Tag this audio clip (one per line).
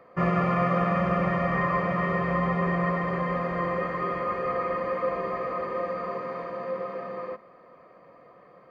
ambient
artificial
dreamy
drone
evolving
multisample
pad
smooth
soundscape